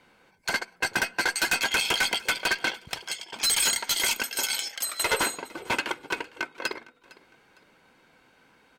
Sounds For Earthquakes - Spoon Cup Plate
I'm shaking a plate, cup and spoon. Recorded with Edirol R-1 & Sennheiser ME66.